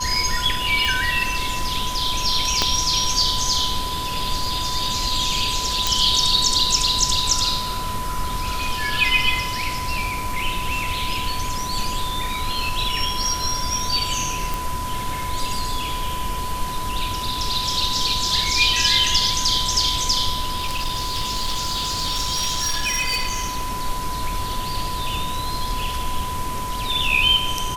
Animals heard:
American Crow, Black-throated Green Warbler, Eastern Wood pewee, Ovenbird, Red-eyed Vireo, Rose-breasted Grosbeak, Swainson's Thrush, Winter Wren, Wood Thrush